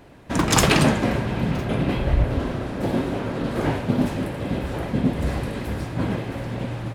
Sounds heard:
train, rail transport, vehicle